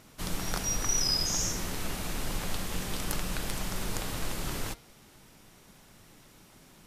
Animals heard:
Black-throated Green Warbler